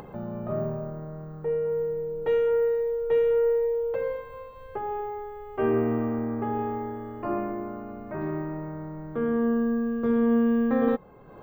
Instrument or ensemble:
solo piano